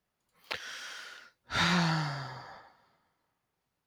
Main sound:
sigh